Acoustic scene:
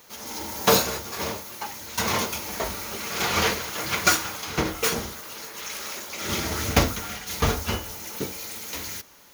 kitchen